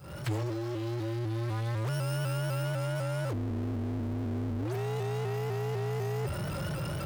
DootDaDoot transformation
ASPMA, experimental, frequency-scaling, frequency-stretching, transformation